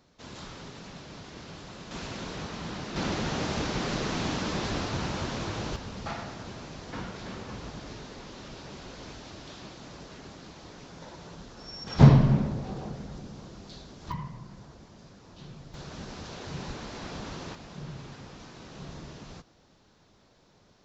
Tapping the door on the wind
Horror sound of tapping and clanging doors at the wind. Can be useful for any horror movie.
abstract, ambient, art, atmospheric, clanging, dark, deep, disturbing, drama, dramatic, fear, ghosts, haunting, horror, mystery, open, patter, scary, sinister, slap, suspense, tapping, tension, terror, threat, wind